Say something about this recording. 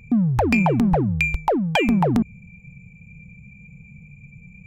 110 bpm FM Rhythm -02
A rhythmic loop created with an ensemble from the Reaktor
User Library. This loop has a nice electro feel and the typical higher
frequency bell like content of frequency modulation. Some low frequency
toms and a little bell sound. The tempo is 110 bpm and it lasts 1 measure 4/4. Mastered within Cubase SX and Wavelab using several plugins.
110-bpm, electronic, fm, loop, rhythmic